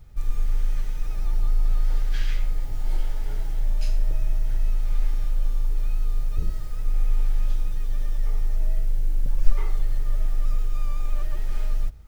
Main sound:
mosquito